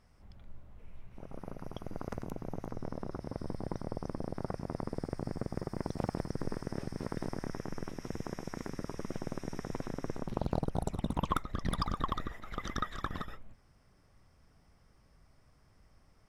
Fine afternoon
420, Bong, Rip